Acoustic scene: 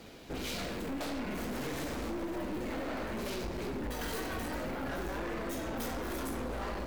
cafe